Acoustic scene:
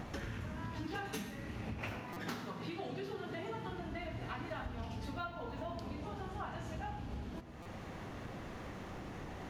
cafe